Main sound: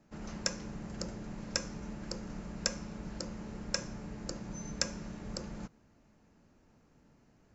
valve